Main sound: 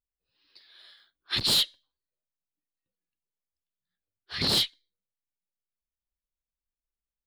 sneeze